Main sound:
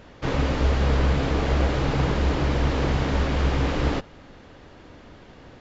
fan